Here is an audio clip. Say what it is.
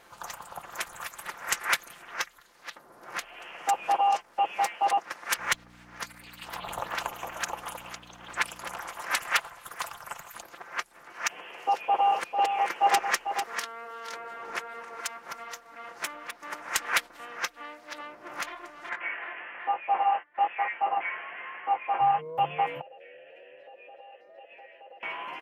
ASPM - A10 Part 1
synthesis, sampling, analysis, transformations